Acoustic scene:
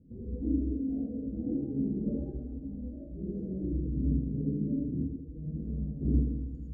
crowded indoor